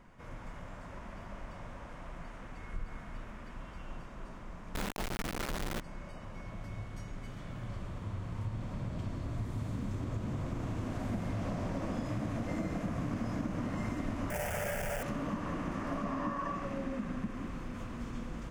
train-by1
Street noise of Coolidge Corner with a T train passing by.Recorded using 2 omni's spaced 1 foot apart.
boston, mbta, subway